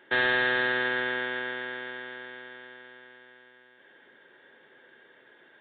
fdbck50xf49delay8ms
An 8 ms delay effect with strong feedback and applied to the sound of snapping ones fingers once.
Beware that the compressed preview sound renders a slight gargle which is not present in the original samples, that are clean.